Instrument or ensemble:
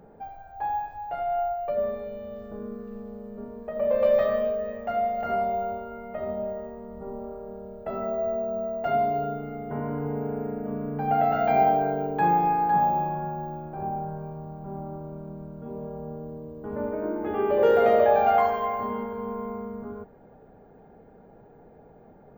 solo piano